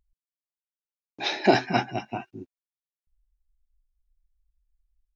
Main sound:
laughter